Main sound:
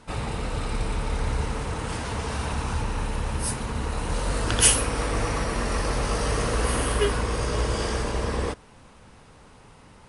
bus